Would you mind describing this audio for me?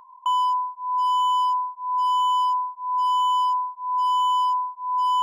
1000 Hz vs 1001 Hz
Just for fun, I put two tones on top of each other generated in Audacity. The first tone was 1000 Hz. The second tone was 1001 Hz. I put them on top of each other, and this was the result. The tones must be arguing with each other! (if I do 1000 Hz vs. 1000 Hz, the tone just gets louder) Interesting...